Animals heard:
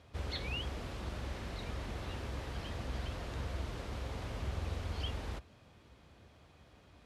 Hawaii Amakihi, House Finch